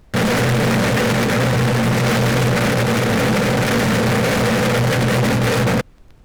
Gas Wall Heater
Short, direct recording of a gas powered wall heater's open flame.
Appliance, DR-100, Fire, Flame, Gas, Heater, II, Mk, Tascam